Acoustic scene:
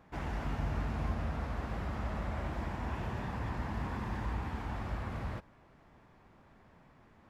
street